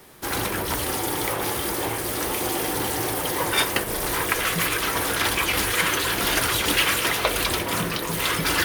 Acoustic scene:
kitchen